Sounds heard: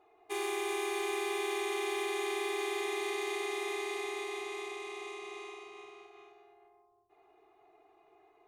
harmonica, musical instrument, music